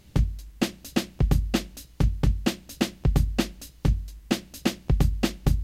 wonder break
my first of many break beat sample
drums, rave